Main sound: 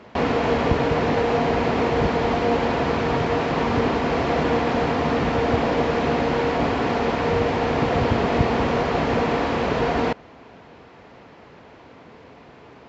fan